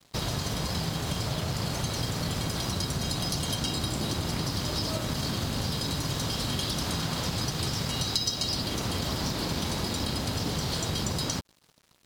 1. Wind Vane Ambience
I'm using the app Randonautica to generate random points on the map and recording them. This recording is perfectly looped :)
Recorded with Olympus LS-100
street, ambience